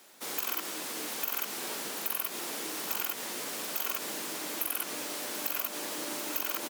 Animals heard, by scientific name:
Pachytrachis gracilis